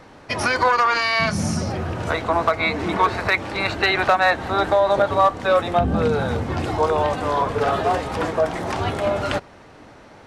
Drums coming
A recording made during the Tennjin festival in Osaka Japan. The sound of distant pounding drums heard over announcements made by police on a loudspeaker.
field, recording